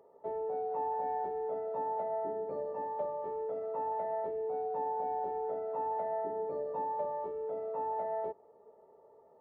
Piano loops 057 octave up short loop 120 bpm
pianomusic, music, samples, Piano, reverb, loop, simplesamples, free, bpm, 120bpm, 120, simple